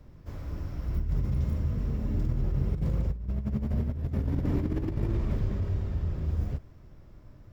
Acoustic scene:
bus